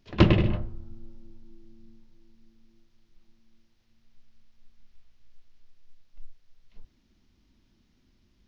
its key keyboard synthesizer spring slowed
keyboard, spring, key, slowed